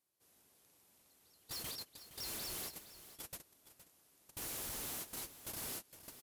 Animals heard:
Hawaii Amakihi, House Finch